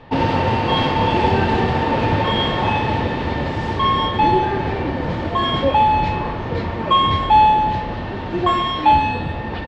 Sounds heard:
subway and metro and underground, vehicle, rail transport